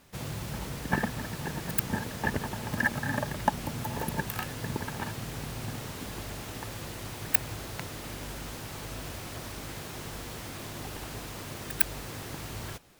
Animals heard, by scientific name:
Poecilimon hamatus